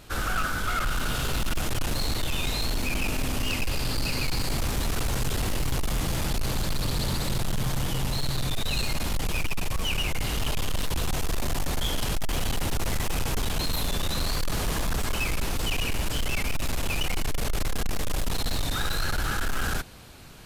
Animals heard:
American Crow, American Robin, Eastern Wood pewee, Pine Warbler